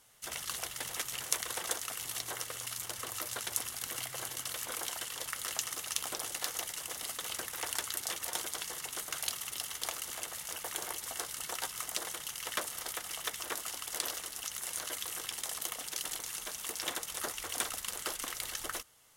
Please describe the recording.
rain in gutter large drops splat
recorded with Sony PCM-D50, Tascam DAP1 DAT with AT835 stereo mic, or Zoom H2